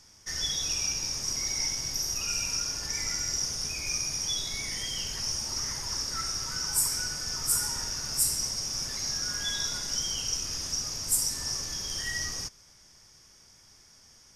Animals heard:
Black-faced Antthrush, Black-spotted Bare-eye, Hauxwell's Thrush, Thrush-like Wren, White-bellied Tody-Tyrant, White-throated Toucan